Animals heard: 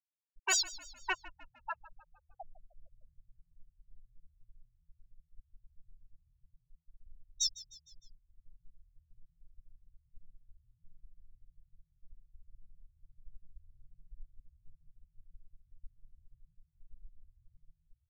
Chukar, Hawaii Amakihi